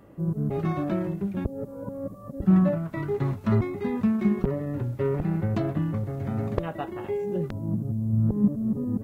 guitar tape techniques
guitar recorded on tape, then cut and spliced
A, tape, guitar